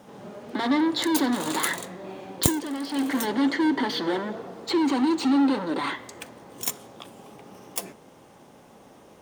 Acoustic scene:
subway station